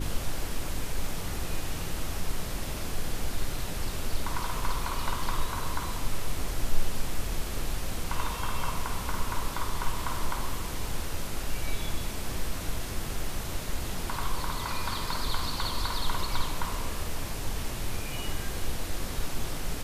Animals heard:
Ovenbird, Wood Thrush, Yellow-bellied Sapsucker